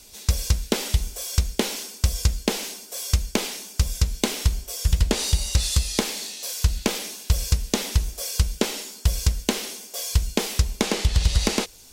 Dynamic Drums Loop
Puch-kick
140 bpm